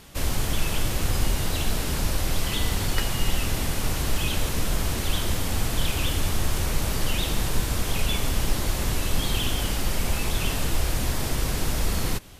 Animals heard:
Black-throated Green Warbler, Hermit Thrush, Red-eyed Vireo